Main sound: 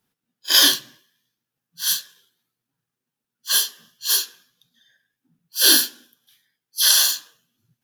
sniff